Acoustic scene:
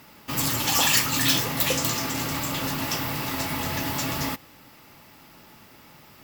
restroom